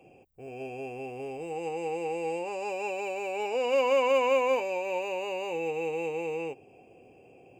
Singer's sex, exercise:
male, arpeggios